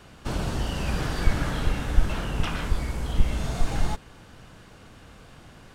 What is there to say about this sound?
This is the sound of a small construction site for a new small apartment.
microphone: Superlux ECM-999
audio interface: Native Instruments Audio Kontrol 1